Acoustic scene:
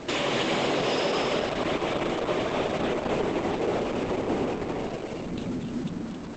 subway station